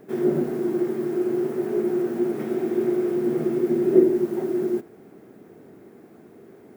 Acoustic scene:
subway